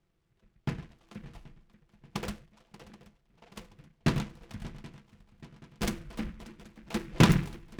FX SaSc Door 19 Berlin Flat Apartment Bathroom Opem Close 5 Versions
Door 19 Flat Apartment Bathroom Berlin Opem Close 5 Versions
5, Apartment, Bathroom, Berlin, Close, Door, Flat, Opem, Versions